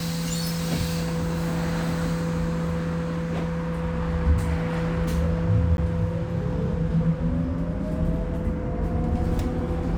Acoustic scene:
bus